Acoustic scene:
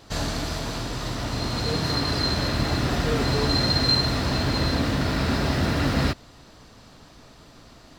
street